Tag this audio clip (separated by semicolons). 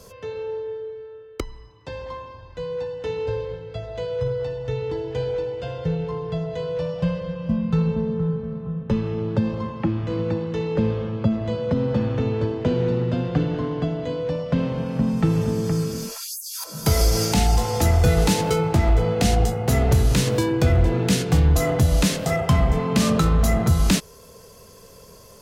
Beat; cool; drumloop; piano; Strange; Unusual; Vocal; Weird